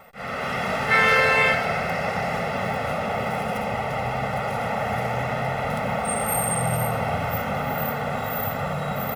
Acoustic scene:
street